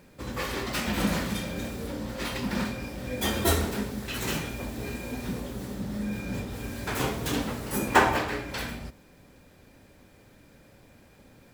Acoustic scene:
cafe